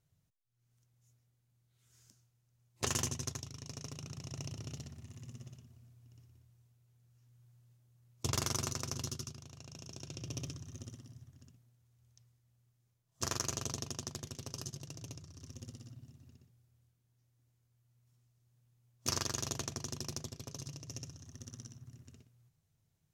door stopper twang
Recording of repeatedly flicking a metal spring door stopper attached to a wall.